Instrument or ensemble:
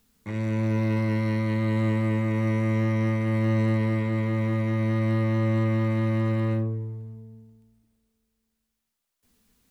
cello